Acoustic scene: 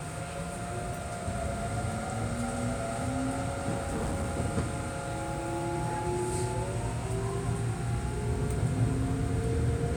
subway